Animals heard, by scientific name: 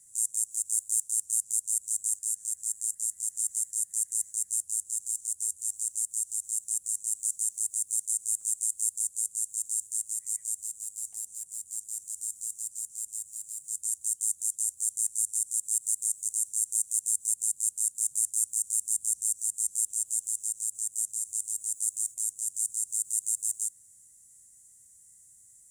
Diceroprocta texana